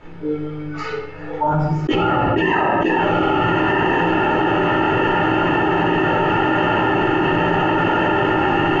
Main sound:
cough